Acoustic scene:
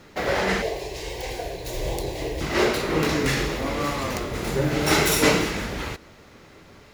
restaurant